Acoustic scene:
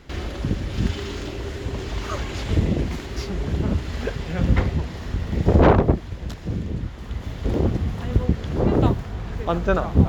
street